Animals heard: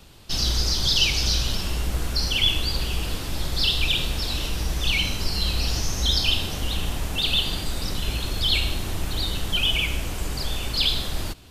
Black-throated Blue Warbler, Black-throated Green Warbler, Eastern Wood pewee, Ovenbird, Red-eyed Vireo